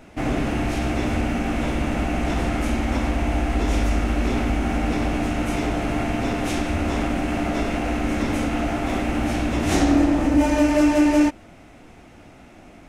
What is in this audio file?
An old Soviet/Russian elevator running on low speed.
Before an elevator reaches the stop point it enters precise stop point when its motor switches to the lower speed. When it runs on low speed it produces pretty industrial sound.
This is elevator nr. 2 (see other similar sounds in my pack 'Russian Elevators')
elevator, engine, hum, industrial, machine, mechanical, motor, noise